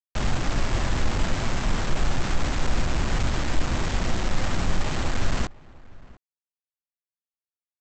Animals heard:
Black-throated Green Warbler, Ovenbird, Winter Wren